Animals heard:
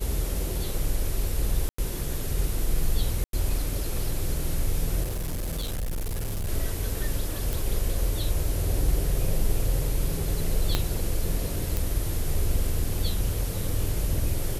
Erckel's Francolin, Hawaii Amakihi